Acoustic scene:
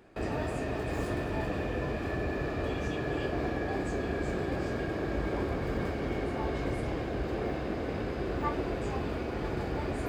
subway